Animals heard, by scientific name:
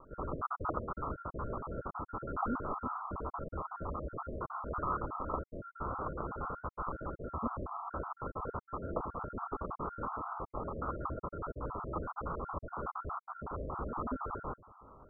Leptodactylus latrans, Scinax perereca, Sphaenorhynchus surdus